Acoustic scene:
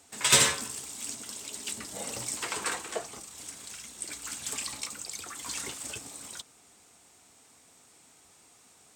kitchen